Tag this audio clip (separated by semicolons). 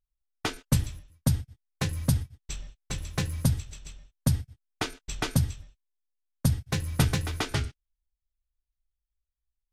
breaks; drum-and-bass